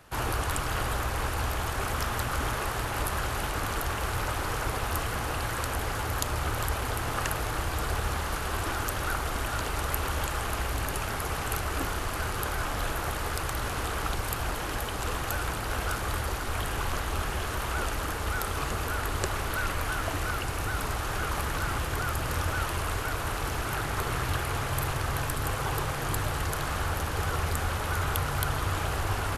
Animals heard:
American Crow